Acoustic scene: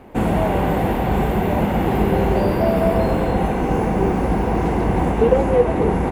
subway